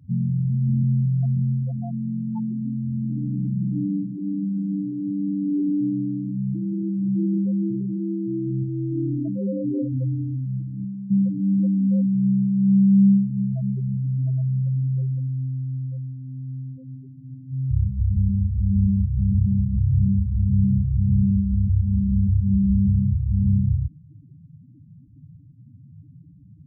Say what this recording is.
Need some non-intrusive dreamlike music for your space footage or documentary?
Perhaps you'll find use of this track then.
Fun fact: 'stasis' is a very unknown musical term referring to a
composition that changes and progress really slow and minimally. Like this
UPDATE: Thank you very much to the community for a star rating